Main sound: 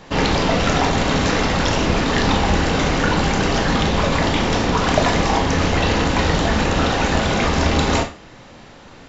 pump